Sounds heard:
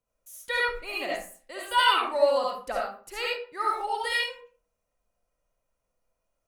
female speech and woman speaking, yell, speech, human voice, shout